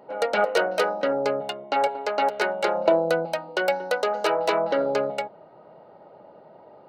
130BPM
Ebm
16 beats
Logic, Synth, Sculpture